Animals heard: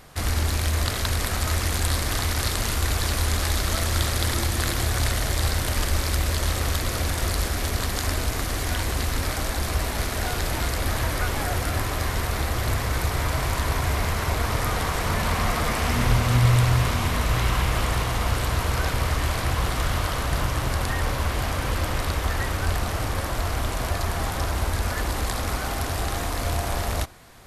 unidentified bird